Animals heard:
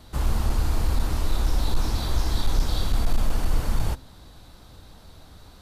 Dark-eyed Junco, Ovenbird, Pine Warbler